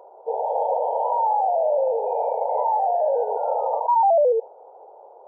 SDR Recording 004
Recorded radio scanning noise.
abstract, digital, noise, radio, electric, freaky, sci-fi, electronic, space, scane, ambient